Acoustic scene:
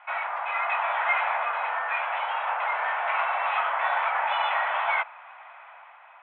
bus